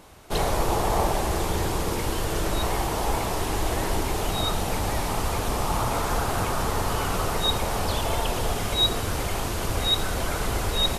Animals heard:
Pygmy Batis